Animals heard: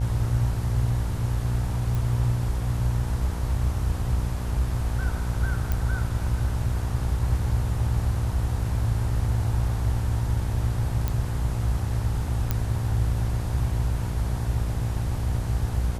American Crow